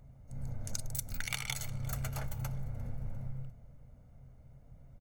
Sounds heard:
coin (dropping), domestic sounds and home sounds